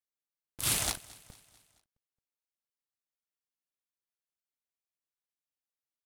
S Tear Box Open
tearing open a cardboard box